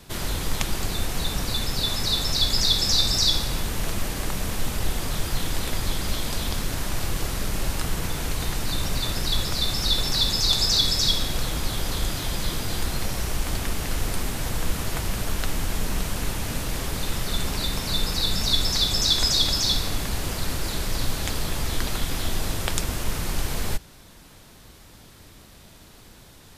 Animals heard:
Black-throated Green Warbler, Ovenbird